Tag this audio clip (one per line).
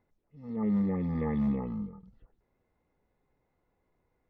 cut
deep
yawn